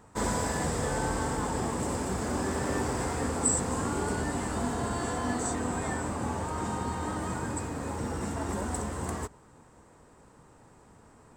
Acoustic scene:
street